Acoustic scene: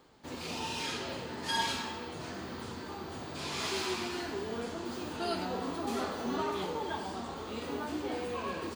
cafe